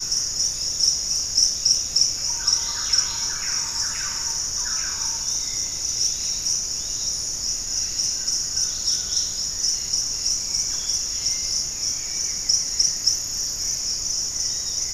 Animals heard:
Collared Trogon, Dusky-capped Greenlet, Golden-crowned Spadebill, Hauxwell's Thrush, Thrush-like Wren, Yellow-margined Flycatcher, unidentified bird